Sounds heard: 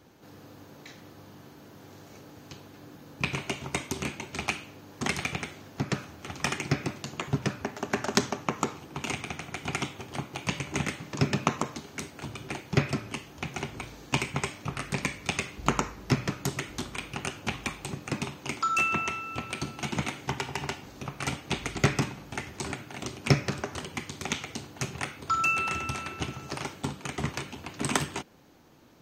keyboard typing, phone ringing